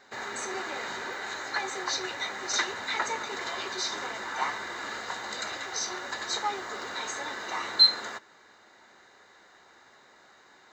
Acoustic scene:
bus